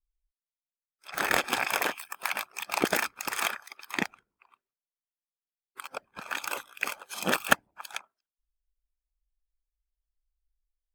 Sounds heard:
crumpling and crinkling